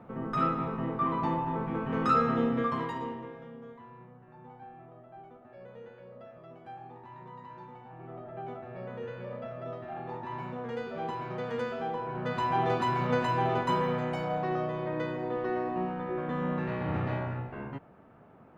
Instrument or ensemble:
solo piano